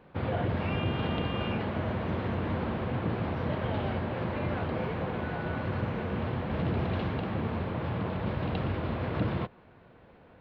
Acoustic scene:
bus